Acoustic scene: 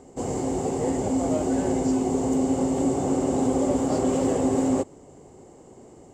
subway